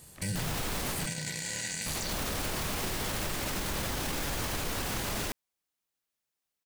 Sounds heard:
fart